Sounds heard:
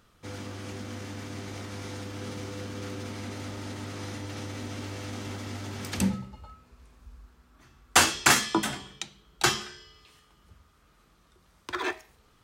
coffee machine, cutlery dishes